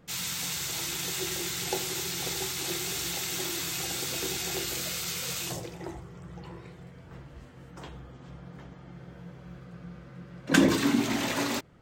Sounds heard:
footsteps, running water, toilet flushing